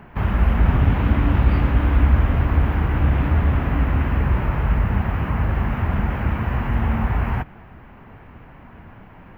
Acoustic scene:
residential area